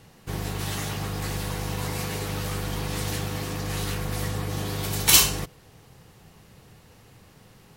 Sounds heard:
cutlery dishes, microwave, running water